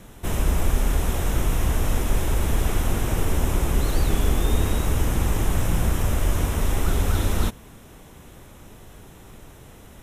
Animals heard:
Eastern Wood pewee, Ovenbird